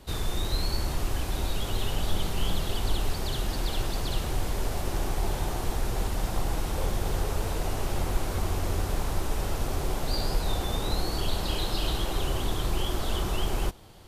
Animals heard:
Eastern Wood pewee, Mourning Warbler, Ovenbird, Purple Finch